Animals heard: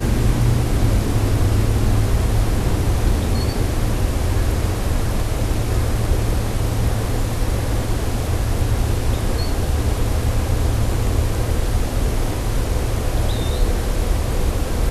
Eastern Wood-Pewee